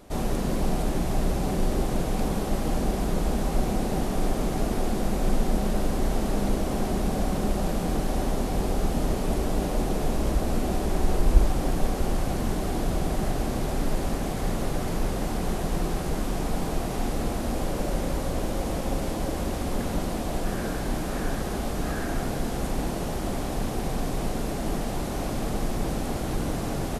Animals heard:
American Crow